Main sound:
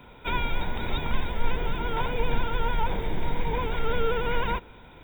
mosquito